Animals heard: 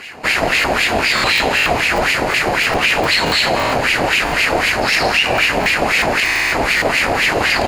Eastern Wood pewee, Red-eyed Vireo